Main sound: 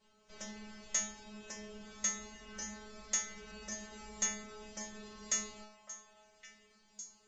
valve